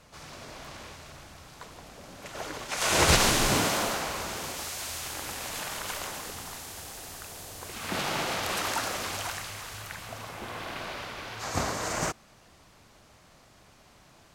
Thailand ocean waves crashing on beach cu frothy delicious
Thailand ocean waves crashing on beach close frothy delicious